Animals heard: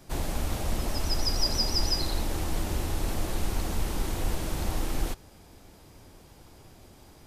Yellow-rumped Warbler